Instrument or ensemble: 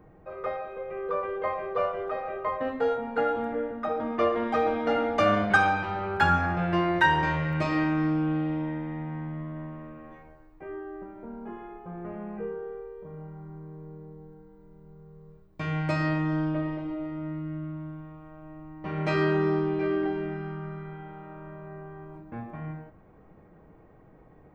solo piano